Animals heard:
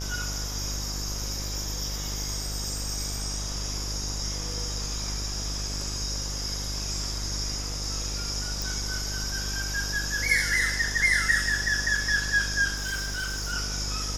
Buff-throated Woodcreeper, Hauxwell's Thrush